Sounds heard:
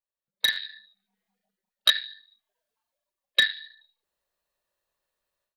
glass